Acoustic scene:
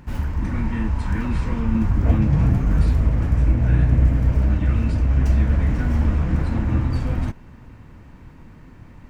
bus